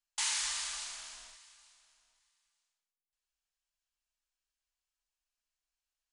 nice Swish Knocker
crash, percussion, drum kit
drum, crash, percussion, kit